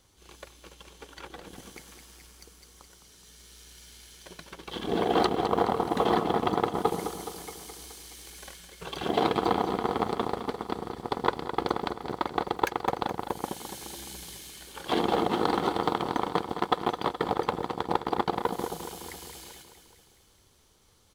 Coffee Percolating Figuried
Was making some coffee this morning and decided to just shoot some audio of it with my tascam and shotgun mic. Enjoy :)